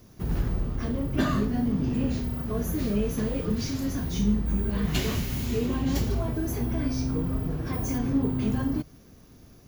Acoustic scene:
bus